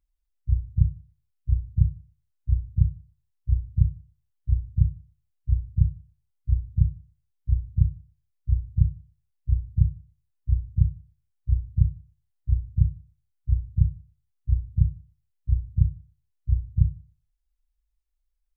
Human heartbeat, almost 61 beats per minute.
heartbeat, stethoscope, blood, heart, heart-beat, bits, body, kHz, beat, human, 32, 48, stereo